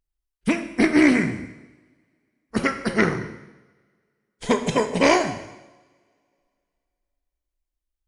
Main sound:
cough